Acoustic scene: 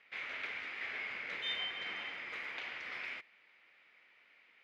subway station